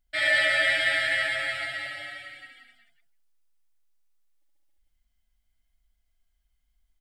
Long Very Annoying Siren or Alarm
Synthesized sound - background siren or alarm, might be in the background of alien soundscape.
accident, alarm, alien, annoying, creepy, eerie, horror, incident, long, scary, siren, synthesized